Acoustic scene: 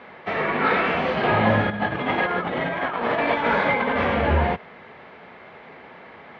crowded indoor